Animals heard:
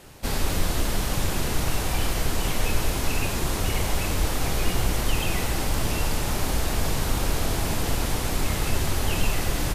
American Robin